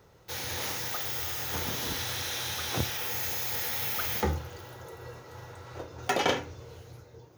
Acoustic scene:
restroom